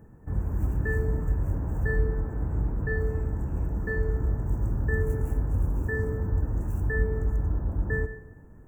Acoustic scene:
car